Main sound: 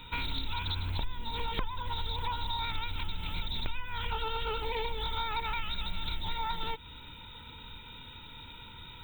mosquito